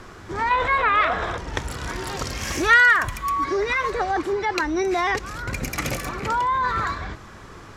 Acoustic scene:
park